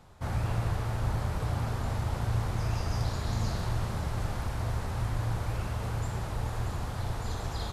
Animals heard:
Chestnut-sided Warbler, Great Crested Flycatcher, Ovenbird